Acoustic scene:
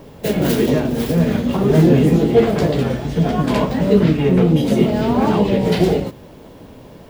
crowded indoor